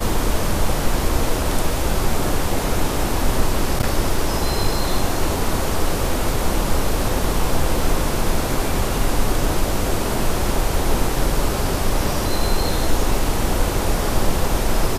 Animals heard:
Black-throated Green Warbler